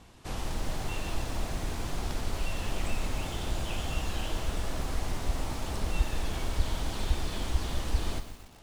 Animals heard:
Blue Jay, Ovenbird, Ruffed Grouse, Scarlet Tanager